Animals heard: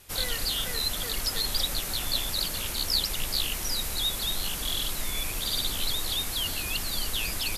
Erckel's Francolin, Eurasian Skylark